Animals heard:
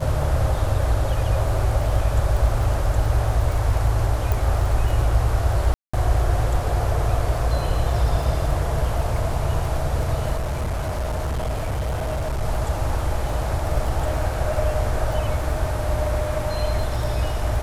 American Robin, Eastern Towhee, Red-eyed Vireo